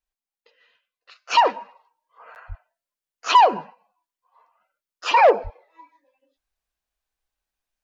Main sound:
sneeze